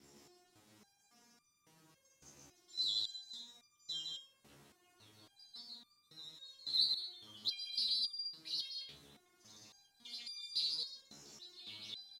20110320 crested.lark
close call of Crested Lark (Galerida cristata) with insects in background. Recorded at the Donana marshes, S Spain. Shure WL183, Fel BMA2 preamp, PCM M10 recorder
birds, field-recording, spring, crested-lark, south-spain, donana, marshes